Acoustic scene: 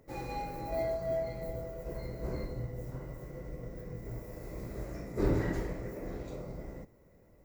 elevator